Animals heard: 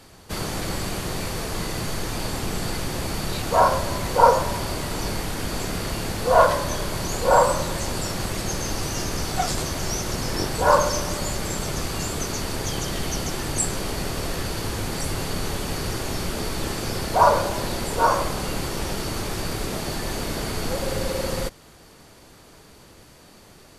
Chestnut-capped Brushfinch, Golden-faced Tyrannulet, Red-headed Barbet